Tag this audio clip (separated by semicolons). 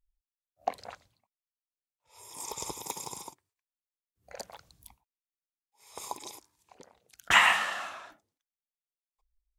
Gulg; shotgun-mic; Slirpping; universal-audio